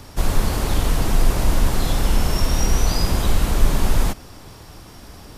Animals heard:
Black-throated Green Warbler, Red-eyed Vireo